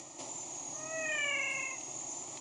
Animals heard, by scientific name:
Physalaemus albonotatus